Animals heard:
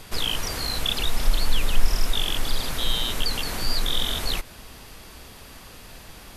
Eurasian Skylark